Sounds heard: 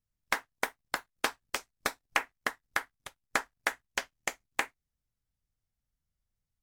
clapping, hands